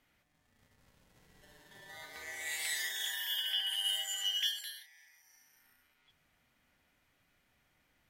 Hells Bells - 04
Bells echoing in the dark recesses of a sticky ear cavern.
ambient, grain, hells, granular, bells, dissonant, discordant, chimes, dark, distorted